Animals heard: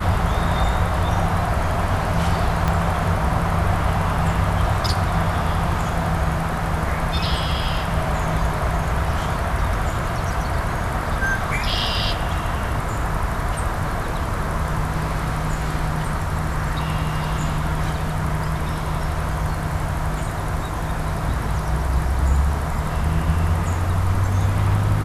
Red-winged Blackbird